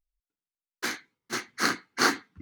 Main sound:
sniff